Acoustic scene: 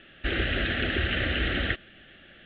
park